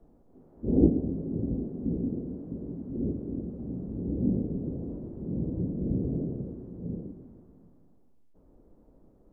Distant Thunder 3
Sudden boom of distant thunder. Short and subtle. Makes for good storm background noise or as part of a large explosion's reverberation.
A bit low quality and is intended to be played at a low volume.
Recorded with a H4n Pro (built-in mics) 16/10/2019
Edited with Audacity (v2.3.2) 22/07/2021